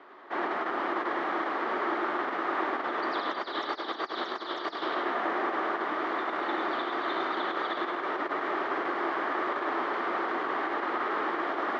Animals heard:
Ovenbird